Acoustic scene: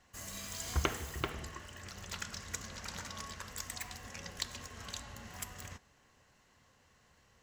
restroom